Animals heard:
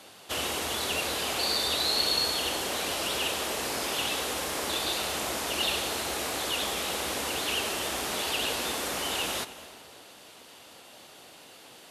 Eastern Wood-Pewee, Red-eyed Vireo